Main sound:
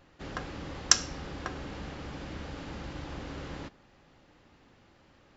valve